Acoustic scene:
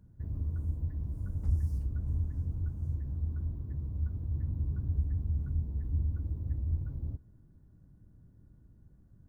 car